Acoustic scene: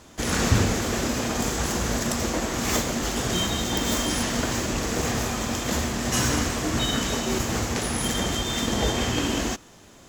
subway station